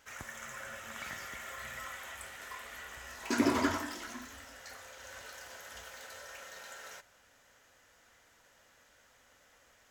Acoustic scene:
restroom